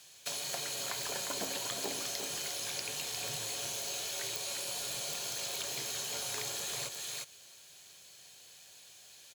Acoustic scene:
restroom